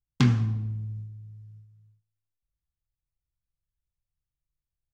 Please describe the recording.
DW drum kit, used: Sennheiser e604 Drum Microphone, WaveLab, FL, Yamaha THR10, lenovo laptop
drum, drums, DW, hit, kit, mid, percussion, tom